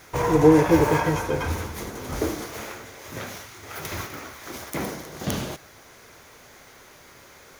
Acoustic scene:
elevator